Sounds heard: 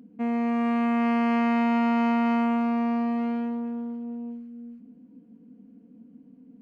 wind instrument and woodwind instrument, musical instrument, music